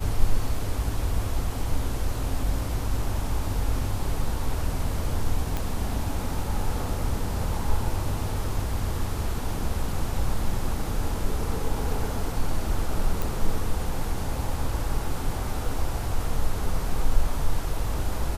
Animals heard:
Black-throated Green Warbler